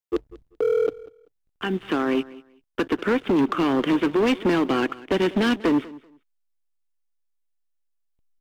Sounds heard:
telephone, alarm